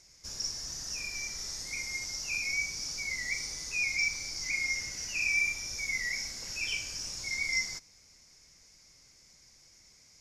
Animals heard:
Buff-breasted Wren, Hauxwell's Thrush, Plumbeous Antbird, Thrush-like Wren